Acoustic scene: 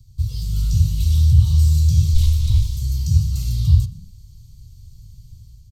crowded indoor